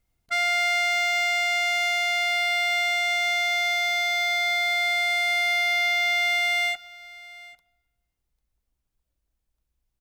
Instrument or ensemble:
accordion